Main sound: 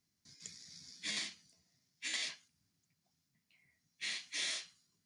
sniff